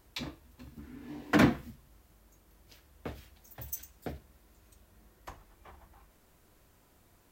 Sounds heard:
door open close, footsteps, keychain, wardrobe drawer open close